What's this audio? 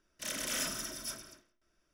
Broken Magic Spell
Slinky-based failed magic spell.
Recorded with a Zoom H2. Edited with Audacity.
Plaintext:
HTML:
magic, rpg, evil, game, spell, fail, bad, broken, game-design, spellcaster, failure, failed